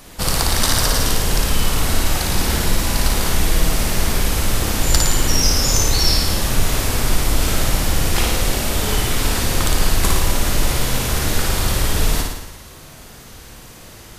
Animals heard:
Blue Jay, Brown Creeper